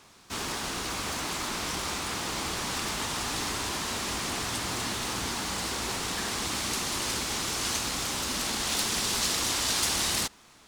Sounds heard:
wind